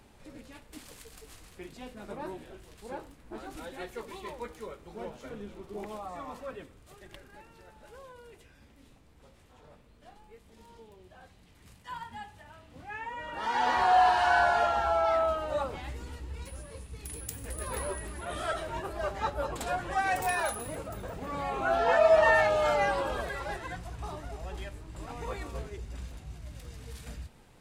wedding guests
Guests at the wedding are expecting the newlyweds. Cheers. The rustle of the wrapper of the bouquets. Coins are poured onto concrete steps. Conversations in Russian.